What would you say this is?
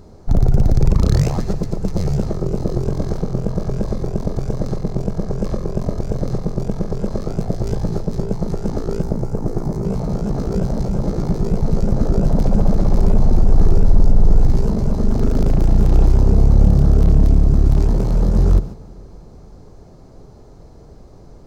A small sampel and a ton of automation made this weird engine like sound.